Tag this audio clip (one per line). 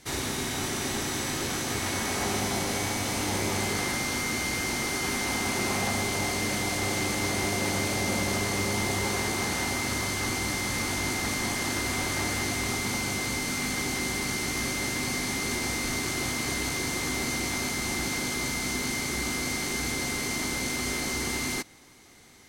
domestic-appliances
spin
spin-cycle
washing
washing-machine